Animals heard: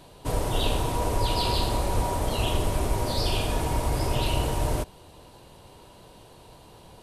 Red-eyed Vireo